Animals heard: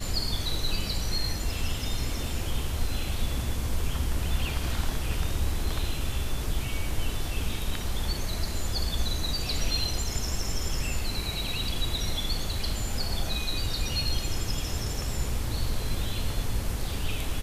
Black-capped Chickadee, Eastern Wood pewee, Hermit Thrush, Red-eyed Vireo, Winter Wren